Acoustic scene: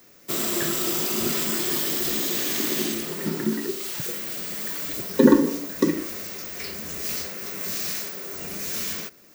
restroom